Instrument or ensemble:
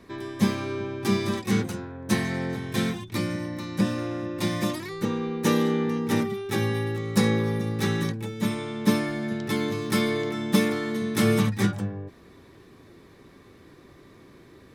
acoustic guitar